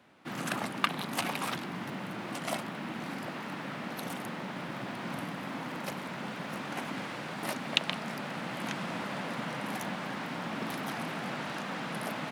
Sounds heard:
waves and surf, ocean, water